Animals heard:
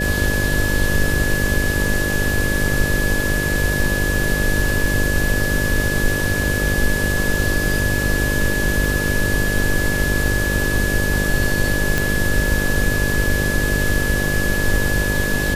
Black-throated Green Warbler, Ovenbird